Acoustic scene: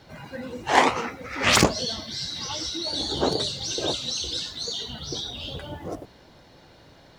residential area